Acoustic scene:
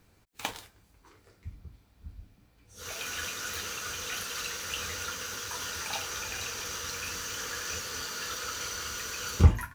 kitchen